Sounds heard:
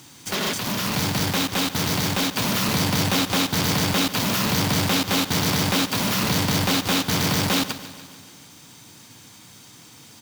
male speech and man speaking, speech, human voice